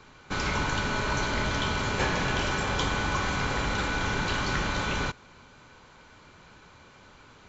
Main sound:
pump